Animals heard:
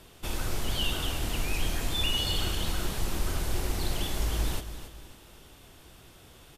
American Crow, Blackburnian Warbler, Red-eyed Vireo, Rose-breasted Grosbeak